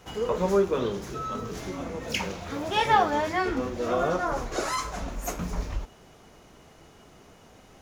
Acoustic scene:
elevator